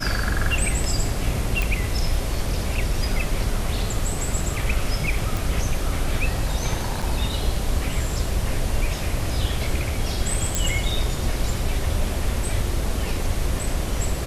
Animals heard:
Black-capped Chickadee, Gray Catbird, unidentified bird